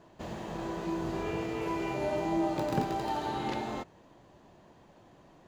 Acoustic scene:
cafe